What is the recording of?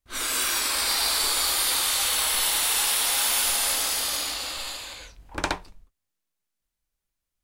Balloon-Inflate-30-Strain
Balloon inflating while straining it. Recorded with Zoom H4